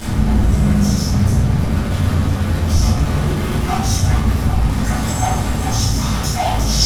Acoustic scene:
bus